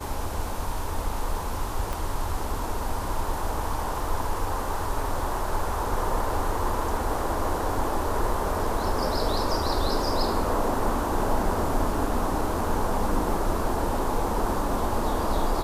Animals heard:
Common Yellowthroat, Ovenbird